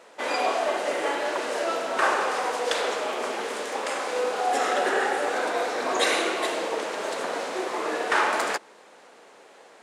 ambient sound inside the Liège Guillemins train station.
recorded on tascam dr-08.